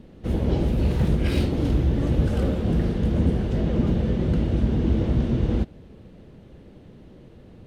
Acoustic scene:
subway